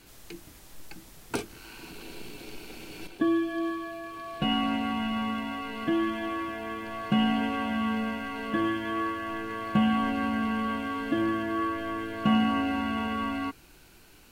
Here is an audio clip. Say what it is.
Old wall clock
Old English wall clock beats 5 o'clock with brass hammers on steel strings